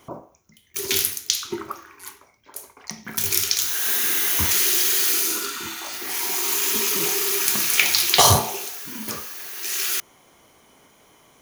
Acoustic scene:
restroom